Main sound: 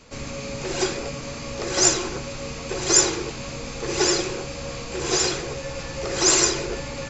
slide rail